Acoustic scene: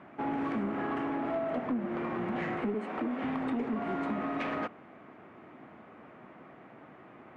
crowded indoor